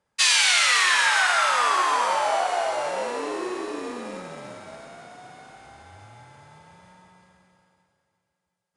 Noise Down 1
effect, fx, noise